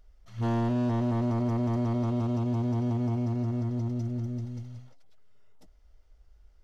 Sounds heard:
wind instrument and woodwind instrument, musical instrument, music